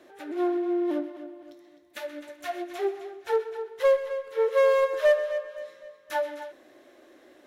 Part of a song I recorded with an acoustic flute for a song I wrote.